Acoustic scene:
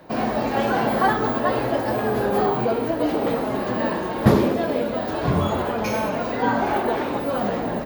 cafe